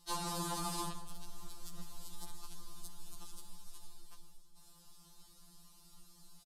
Striking Match
Striking a match.
flame, match, strike, striking